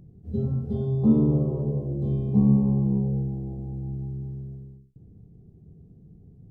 Parlour Guitar Tuning 2
A stereo recording of a parlour (parlor) guitar being tuned. Zoom H2 front on-board mics.
acoustic, guitar, parlor-guitar, parlour-guitar, tuning